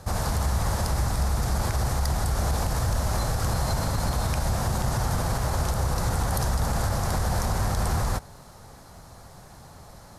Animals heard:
Song Sparrow